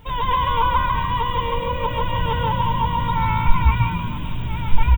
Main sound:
mosquito